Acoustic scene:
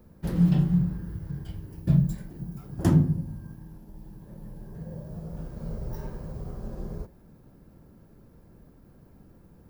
elevator